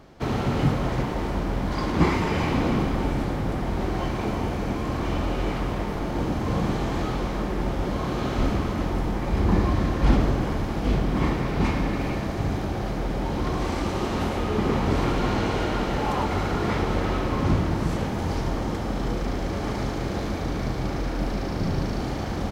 These recordings were made at the annual "Tag der Sachsen" (Saxony Fair) in Freiberg. Recordings were done on the main market square (Obermarkt), where a local radio station had set up a large stage for concerts and other events.
Recording was done with a Zoom H2, mics at 90° dispersion.
This is the early morning after the event, at about 7.30, stage hands are taking down the rigging, workers are clearing away trash and loading trucks. During the recording, someone starts working with a leaf blower.